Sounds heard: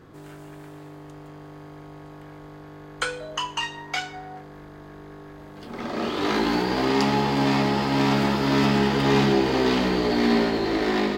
coffee machine, phone ringing